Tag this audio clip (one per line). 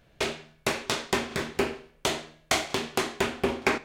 130-bpm
acoustic
ambient
beam
beat
beats
board
bottle
break
breakbeat
cleaner
container
dance
drum
drum-loop
drums
fast
food
funky
garbage
groovy
hard
hoover
improvised
industrial
loop
loops
lumber
metal
music